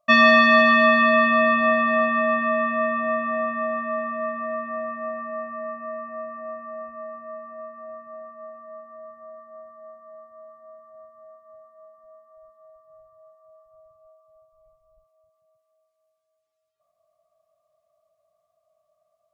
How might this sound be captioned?
Singing bowl struck hard with mallet.